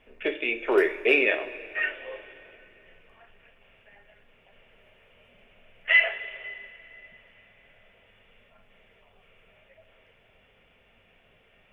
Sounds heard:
telephone, alarm